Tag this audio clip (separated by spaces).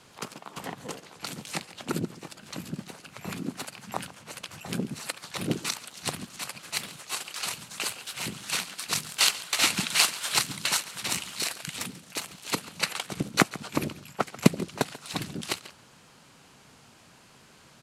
woods running leaves